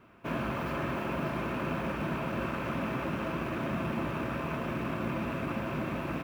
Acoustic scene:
kitchen